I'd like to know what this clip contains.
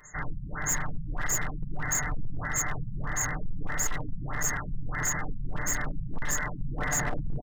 Birds nests in a french town, (Joué-lès-Tours)
recorded with zoom H4n at night, in november 2015.
birds, nest, squawking